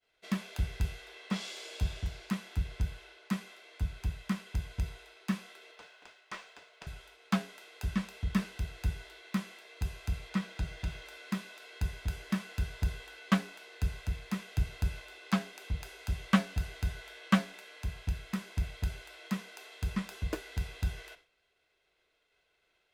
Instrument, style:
drum kit, rock